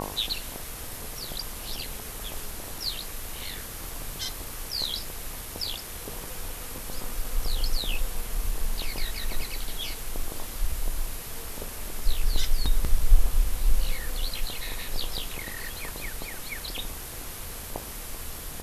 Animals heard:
Eurasian Skylark, Hawaii Amakihi